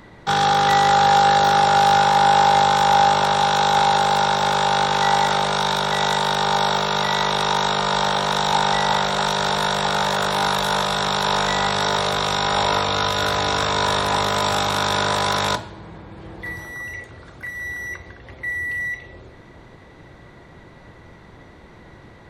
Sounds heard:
coffee machine, microwave